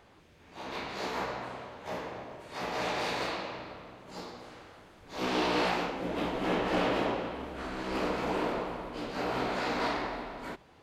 2016-11-17 horrible sound
Just an obnoxious construction sound in my apartment building. Recorded in the tile hallway with the perspective getting a little bit closer over the course of a minute. Recorded using internal mics of a Tascam DR-44WL. Edited in Samplitude.
buffer, grinder, spaceship